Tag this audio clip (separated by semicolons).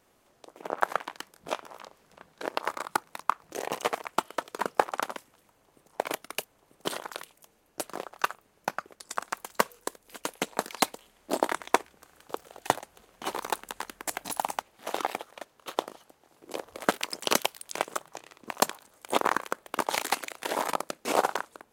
crack; footstep; freeze; glacier; ice; ice-crack; snow; sound-design; sound-effect; walking; winter